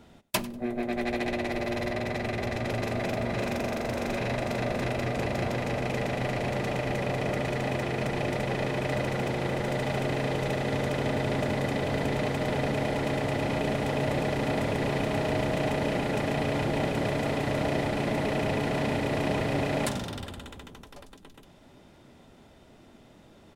Stove Overhead Fan (Low)
Sound of a kitchen stove overhead fan on Low.
kitchen, overhead